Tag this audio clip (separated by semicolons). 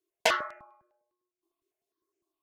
1-shot; tom; drum; velocity; multisample